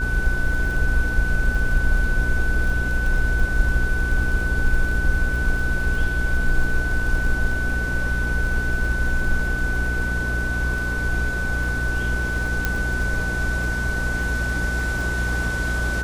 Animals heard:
Great Crested Flycatcher